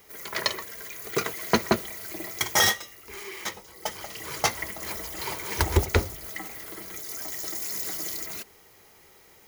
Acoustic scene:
kitchen